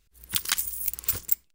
Weapons GunHolster 001wav
The sound of a small pistol or gun being holstered into a belt with a lot of metal accoutrements.
clothing, gear, gun, guns, holster, jangle, jingle, latch, metal, pistol, unholster, weapon, weapons